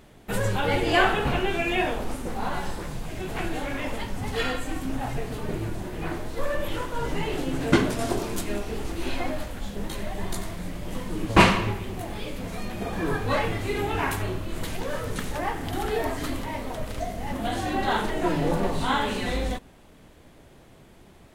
moulay idriss people1
People talking in Moulay Idriss, Morocco